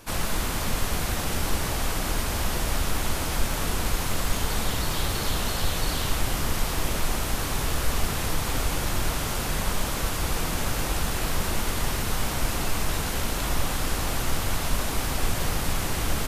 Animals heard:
Blackburnian Warbler, Ovenbird